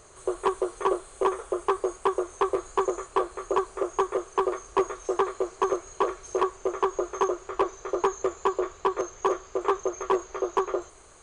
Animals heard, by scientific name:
Boana faber